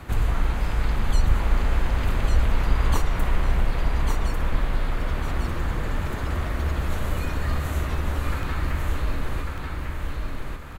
Parque urbano 2
ambiance, ambience, binaural, city, dogs, field-recording, paisaje-sonoro, park, PCM-M10, Sony, Soundman-OKM-II, soundscpae, urban